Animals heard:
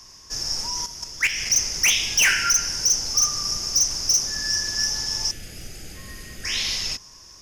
Black-faced Antthrush, Screaming Piha